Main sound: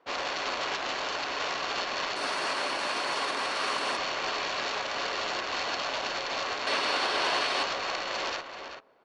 power drill